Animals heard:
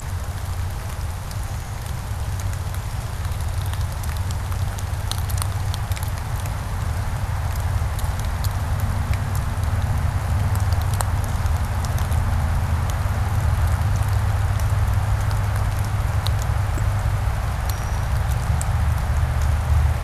unidentified bird